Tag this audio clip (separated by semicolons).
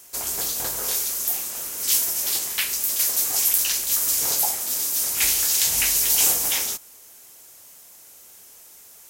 ambient; bath; bathroom; shower; stereo; water; wc